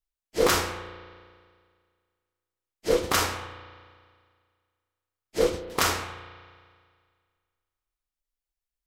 Whip Sound
attack, bruise, cowboy, foley, masochism, masochistic, model, pain, pain-giving, pleasure, punish, punishment, rome, sadism, sadistic, skin, slave, sm, smack, torture, west, whip, wild